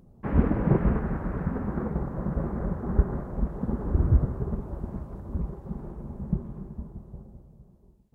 A loud rumbling thunder clap, edited in audacity by amplifying the sound
thunder, weather